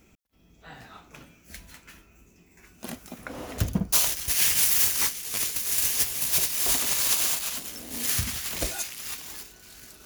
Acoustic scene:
kitchen